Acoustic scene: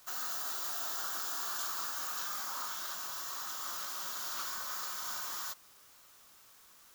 restroom